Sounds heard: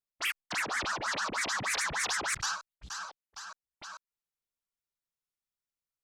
scratching (performance technique), musical instrument, music